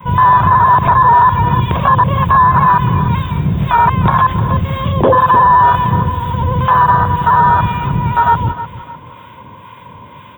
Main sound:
mosquito